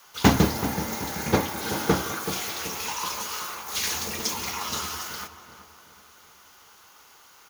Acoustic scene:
kitchen